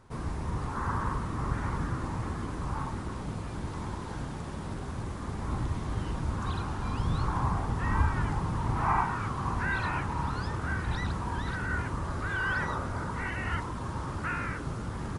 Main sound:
lawn mower